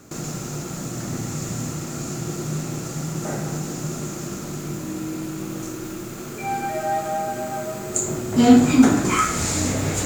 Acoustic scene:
elevator